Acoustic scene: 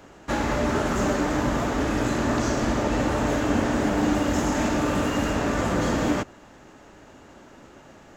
subway station